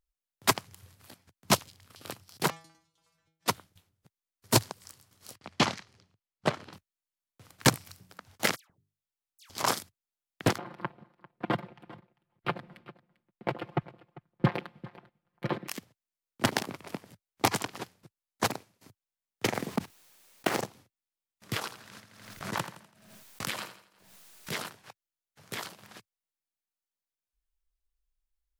Short Length Walk Snow
Short/hasty walking on a gravel path with little, fresh but cleared Snow, close mic.
Recorded on a Zoom H2 with internal Microphone, slightly Processed with EQ and Compression for closer feel, Compiled from Long Recording.
Footsteps, Outdoors, CloseUp, Field-Recording, Crunch, Snow, Crunchy, Ice, Outside, Walking